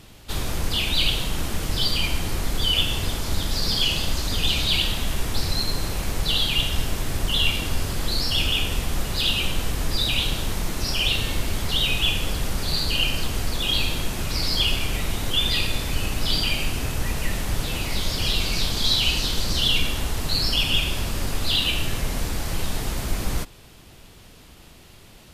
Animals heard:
Ovenbird, Red-eyed Vireo